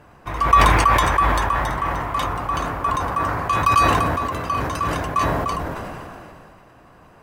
Sheep bells. Sheeps grassing on field outside Lillehammer, Norway. Distant traffic.